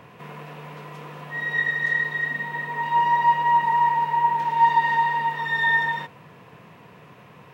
Telescope dome quietly opens, with some metallic harmonics as it stops. Recorded with mini-DV camcorder and Sennheiser MKE 300 directional electret condenser mic.